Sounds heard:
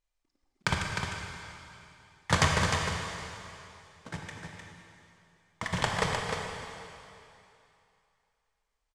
telephone, alarm